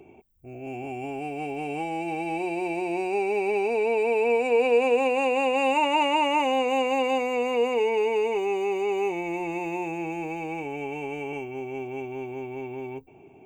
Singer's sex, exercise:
male, scales